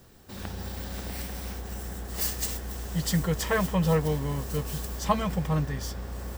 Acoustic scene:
car